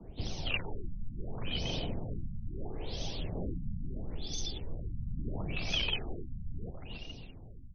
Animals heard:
American Robin, Downy Woodpecker, Red-eyed Vireo